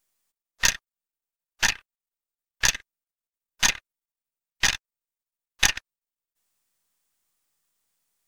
A plain plastic alarm clock clicking